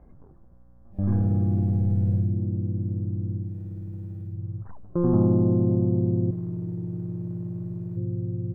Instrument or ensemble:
electric guitar